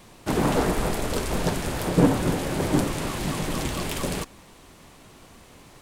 Thunderstorm in the city. Russian peoples are speaks and laughs. Sound of cloudburst. City noise. Cars drive over wet road.
Recorded: 2013-07-25.
XY-stereo.
Recorder: Tascam DR-40, deadcat.